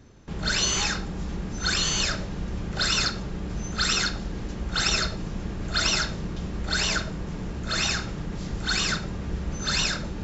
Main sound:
slide rail